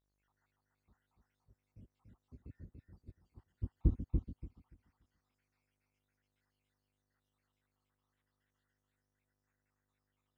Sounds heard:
thunder, rain, water, thunderstorm